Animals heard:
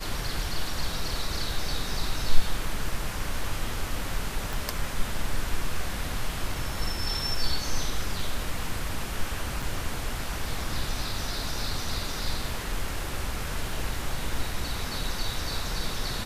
Black-throated Green Warbler, Ovenbird